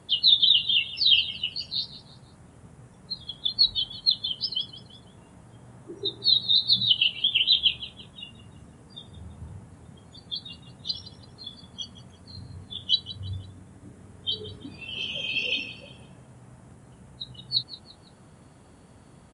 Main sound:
bird chirp